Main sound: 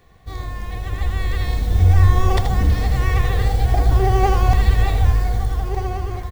mosquito